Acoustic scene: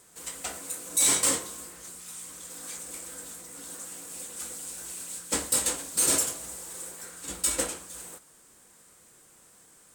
kitchen